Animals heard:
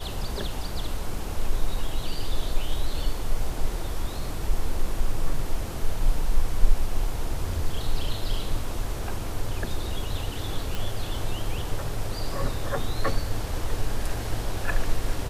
Eastern Wood pewee, Mourning Warbler, Ovenbird, Purple Finch